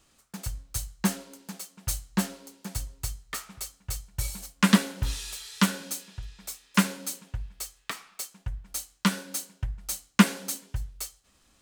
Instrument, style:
drum kit, soul